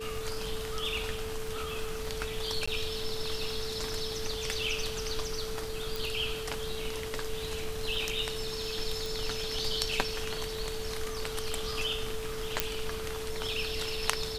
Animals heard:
American Crow, Dark-eyed Junco, Indigo Bunting, Ovenbird, Red-eyed Vireo